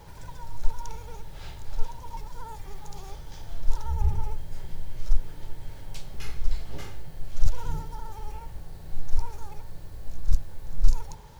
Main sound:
mosquito